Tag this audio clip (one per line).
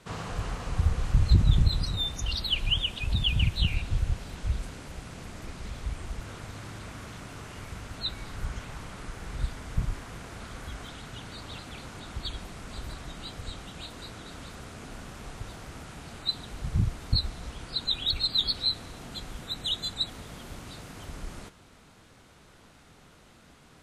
bird
finch